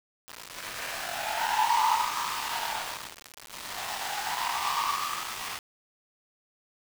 Curtains Stretchedx14 OctDown EQverb
Had another go at stretching this sound:
There is definetely a screming ghost in there!
After my first attempt I decided that I should stretch it a bit more, so I went for 14x. Also shifted to one octave lower, EQed to remove the high frequencies and add a touch of echo and reverb.
After stretching 14x the sound was too long so I cut it to about 1/2 of the resulting size.
artificial, fear, ghost, horror, paulstretch, remix, scary, scream, spooky, strange, streched, voice